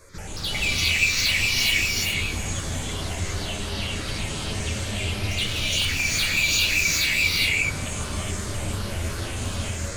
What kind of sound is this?
Chirping Birds 2008
Chirping Birds at my home in Arkansas.
birds, chirping